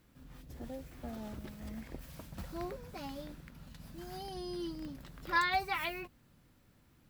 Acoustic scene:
car